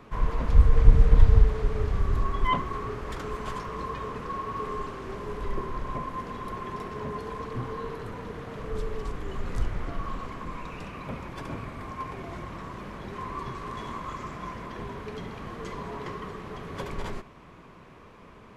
20071225-ramsgate-harbour
Christmas Day 2007 in Ramsgate Harbour. The weather was cold and misty with a bit of wind. The result is an eerie sound as the wind rattles the rigging of the yachts, enhanced by a couple of birds flying across the harbour making mournful squawks.
birds, boats, harbour, ramsgate